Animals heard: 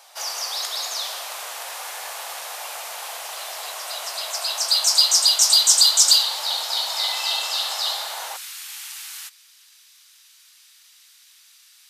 Chestnut-sided Warbler, Ovenbird, Wood Thrush